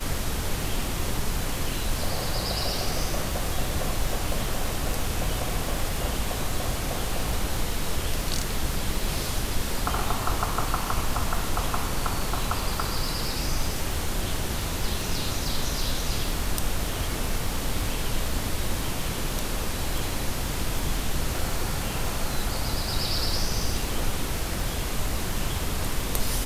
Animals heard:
Black-throated Blue Warbler, Black-throated Green Warbler, Ovenbird, Red-eyed Vireo, Yellow-bellied Sapsucker